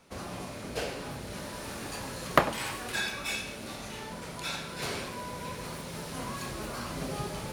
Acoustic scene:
restaurant